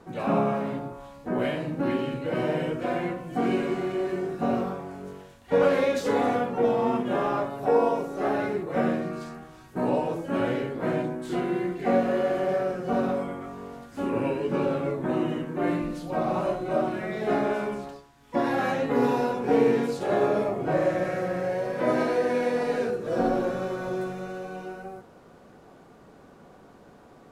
Good King Wenceslas
Group of 18 Australians singing the first three verses, in a lounge room, with a piano. Recorded on a Marantz PMD 661, 6 September 2019, with a Rode NT4.
carol, gathering, Christmas, family, home, traditional